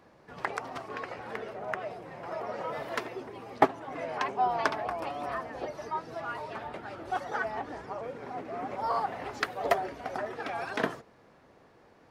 Skatepark competition atmos
Recorded at a skate competition at Port Macquarie Skate Park, teenage conversations, applaud and cheering after landing tricks, birds and skate sounds.